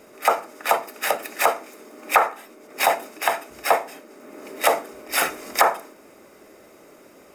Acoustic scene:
kitchen